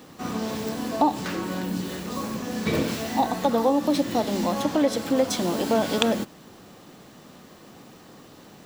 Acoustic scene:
cafe